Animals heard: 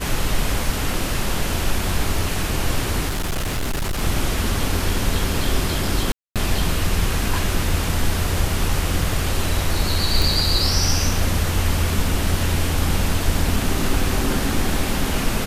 Black-throated Blue Warbler, Ovenbird